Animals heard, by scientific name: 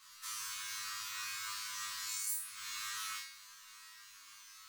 Lluciapomaresius stalii